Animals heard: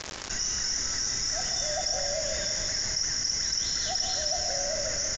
Black-fronted Nunbird, Chestnut-winged Foliage-gleaner, Dusky-capped Greenlet, Plumbeous Pigeon, Undulated Tinamou, Yellow-margined Flycatcher